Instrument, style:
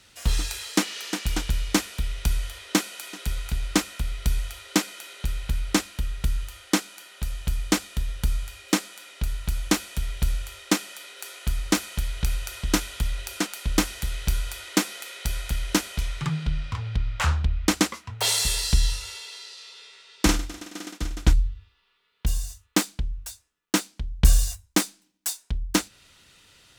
drum kit, rock